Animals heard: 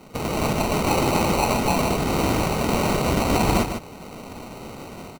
Black-and-white Warbler, Red-eyed Vireo